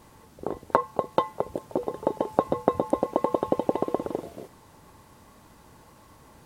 Rolling Can 28
Sounds made by rolling cans of various sizes and types along a concrete surface.